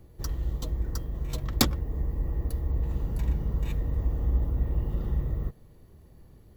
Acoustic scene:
car